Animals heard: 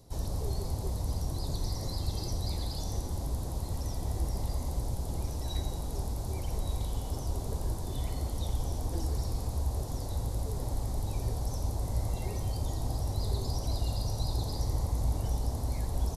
Common Yellowthroat, Gray Catbird